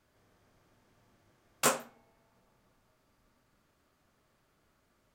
rotary swich relay
Stereo recording of a rotary on/off switch in the boiler room connected to some relay (double click heard). Very decent quiet noise of the boiler room in background. Recorded from approx. 1,5m. Recorded with Sony PCM-D50, built-in mics, X-Y position.